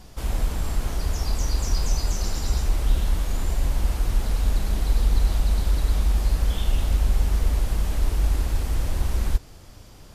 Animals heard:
Cedar Waxwing, Nashville Warbler, Ovenbird, Red-eyed Vireo